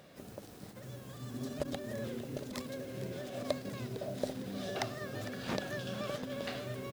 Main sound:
mosquito